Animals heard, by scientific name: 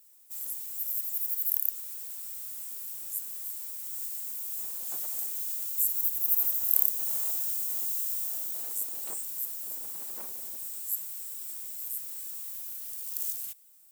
Platycleis affinis